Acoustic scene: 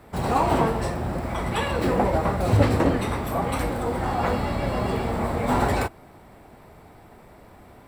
restaurant